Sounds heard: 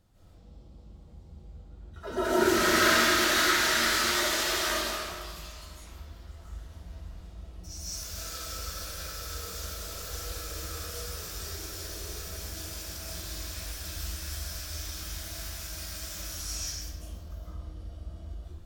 running water, toilet flushing